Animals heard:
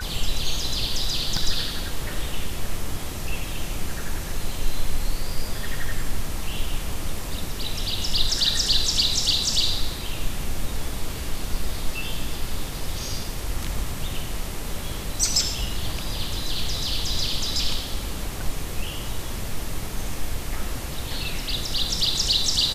American Robin, Black-throated Blue Warbler, Ovenbird, Red-eyed Vireo, Wood Thrush